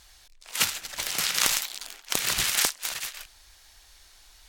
A sheet of paper is scrunched up into a ball in this sound recording